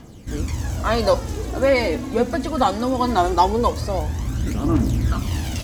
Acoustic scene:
crowded indoor